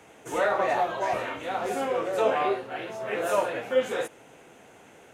Recorded a short time where no music was playing at a bar in Portland. Recorded using Tascam DR07